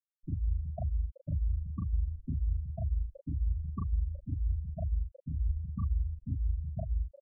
WhyDoWeLoop 120 bpm
120-bpm, drum-loop, drums, loop, percussion, rhythm